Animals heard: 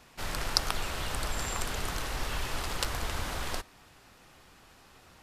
Brown Creeper